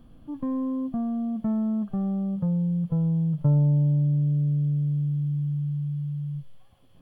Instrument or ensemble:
electric guitar